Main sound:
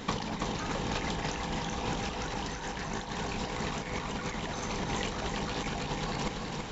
pump